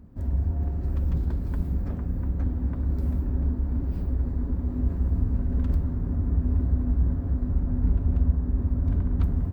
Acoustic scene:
car